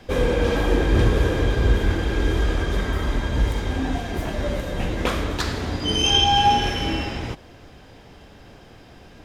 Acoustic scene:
subway station